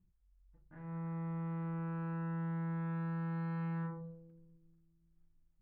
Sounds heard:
bowed string instrument, musical instrument, music